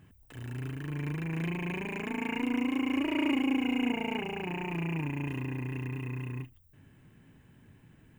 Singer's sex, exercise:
male, scales